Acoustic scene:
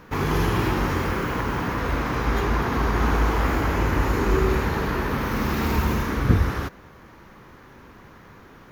street